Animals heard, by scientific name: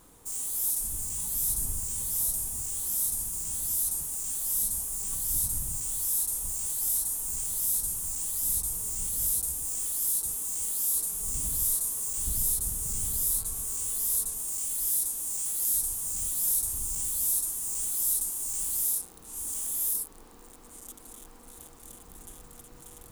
Stenobothrus lineatus